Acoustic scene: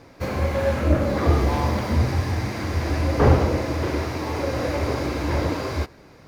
restroom